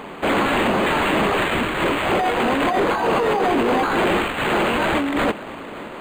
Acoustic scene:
bus